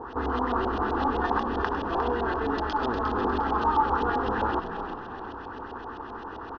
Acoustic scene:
restaurant